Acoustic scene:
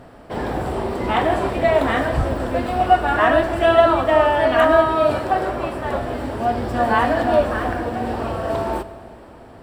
crowded indoor